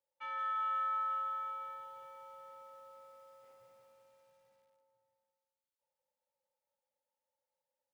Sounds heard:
church bell, percussion, musical instrument, music, bell